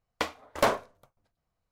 skateboard trick called kick flip